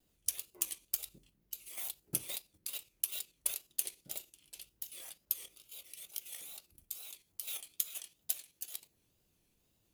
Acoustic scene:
kitchen